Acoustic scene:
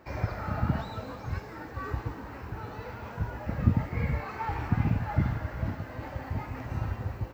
park